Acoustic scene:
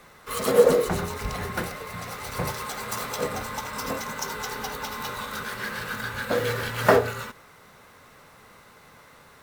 restroom